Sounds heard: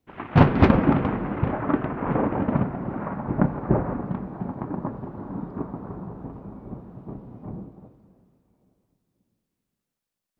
thunder, thunderstorm